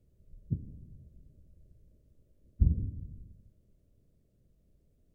Snapping Shrimp Slowed 32X
The sound of the snapping shrimp in the sample noted above in the remix field slowed 32 times. BOOM! Subwoofers on.
boom, snapping-shrimp, slow, underwater, bang, marine, bass, depth-charge, sub, experimental, explosion